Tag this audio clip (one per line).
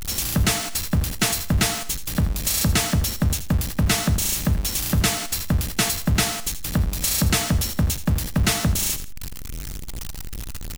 stuff
hiphop